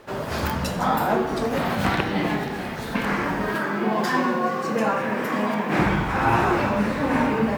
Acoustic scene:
crowded indoor